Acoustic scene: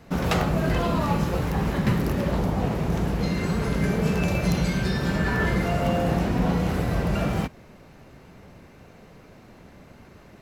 subway station